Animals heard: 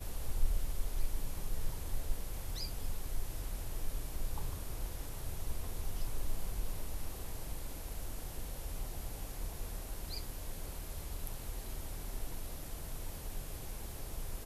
Hawaii Amakihi